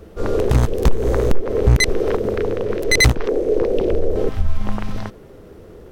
2-bar loop that is a combination of 3 samples: some bleeps, a dark pad, and some glitchy noise; made with processing in Audiomulch and Adobe Audition
sound-design, noise, 2-bars, pad, loop, glitch, bleep, rhythmic, processed